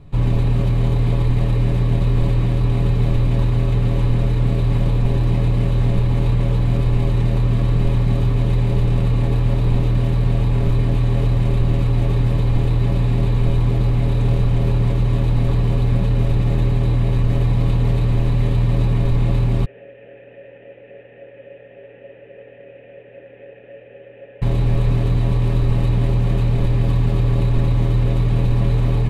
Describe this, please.
Roaring Bathroom Fan
The sound of my bathroom fan grinding away. I like listening to the pulsating tones of it. Sounds kind of like some crazy machine.
Recorded on the Zoom H4N microphones.
bathroom, continuous, fan, grinding, machine, raging, roaring